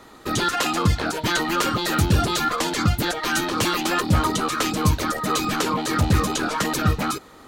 Retro Party Dance 80s 70s Funk Talkbox Synth Organ Drum Music Cinematic
120BPM
Cinematic, Funk